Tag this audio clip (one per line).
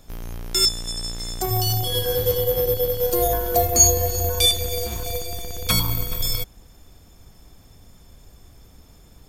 cinema
melody
glitch
idm
soundscape